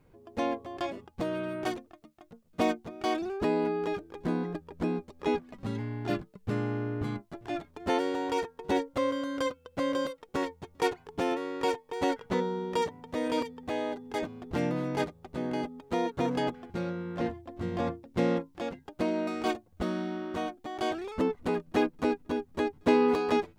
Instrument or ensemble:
acoustic guitar